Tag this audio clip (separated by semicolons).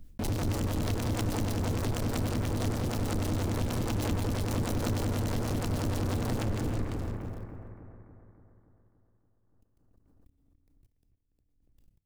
engine; V12; Ford; V8; Motor